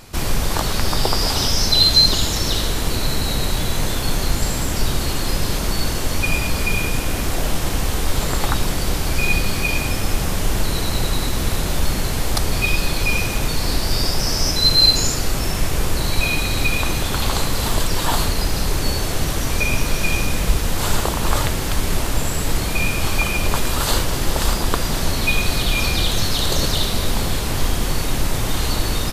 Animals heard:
Black-throated Green Warbler, Blue Jay, Ovenbird, Winter Wren